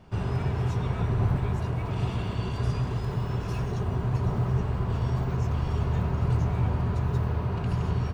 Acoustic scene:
car